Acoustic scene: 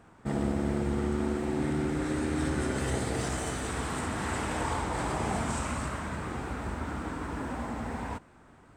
street